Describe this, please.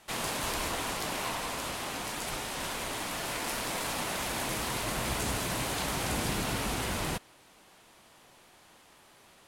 session of heavy rain and thunders at the city